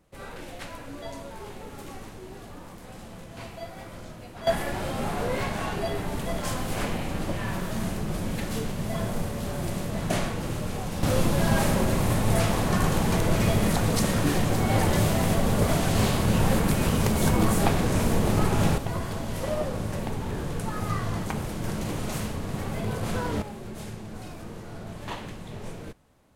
market - supermercato
market
lo-feelings